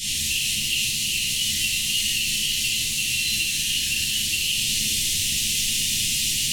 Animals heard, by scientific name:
Boana faber, Boana leptolineata, Sphaenorhynchus surdus